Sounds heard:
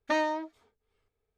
wind instrument and woodwind instrument, musical instrument, music